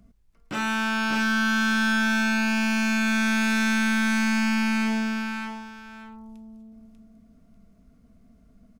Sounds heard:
bowed string instrument, musical instrument, music